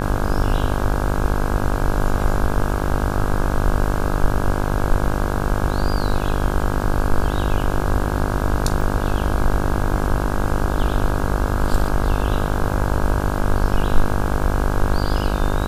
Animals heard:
Eastern Wood pewee, Red-eyed Vireo